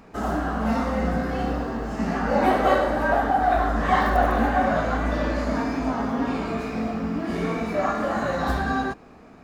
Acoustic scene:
crowded indoor